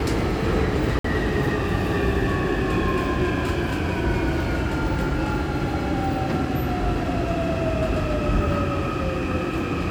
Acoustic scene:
subway